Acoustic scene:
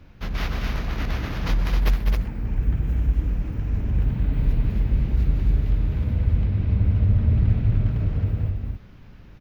bus